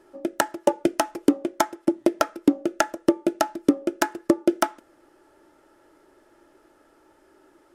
a loop of bongoes playing a cumbia beat at 99 bpm. Some leakage. Unprocessed. Mono file. Recorded in a large living room at 16 bits with AKG C214.